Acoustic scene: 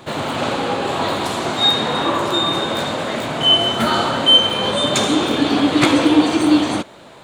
subway station